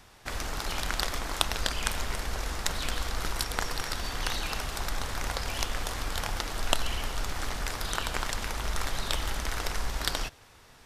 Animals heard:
Black-throated Green Warbler, Red-eyed Vireo